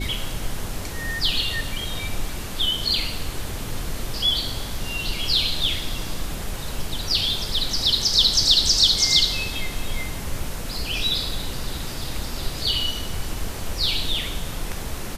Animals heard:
Hermit Thrush, Ovenbird, Red-eyed Vireo